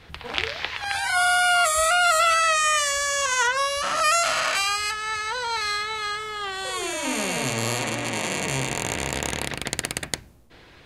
creak - front door 01
A door with creaky hinges being opened slowly.